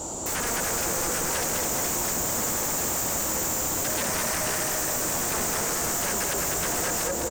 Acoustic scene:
cafe